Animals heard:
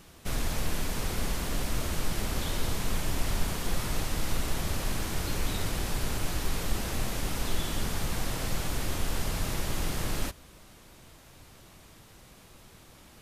Blue-headed Vireo